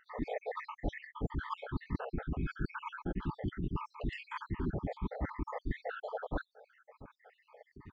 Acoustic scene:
subway station